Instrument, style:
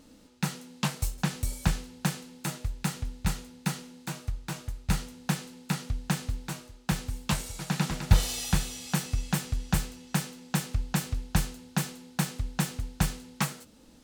drum kit, soul